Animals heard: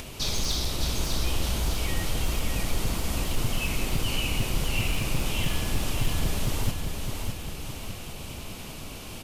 American Robin, Ovenbird, Ruffed Grouse, Wood Thrush